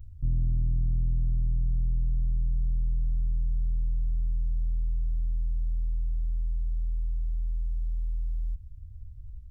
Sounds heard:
piano, keyboard (musical), musical instrument, music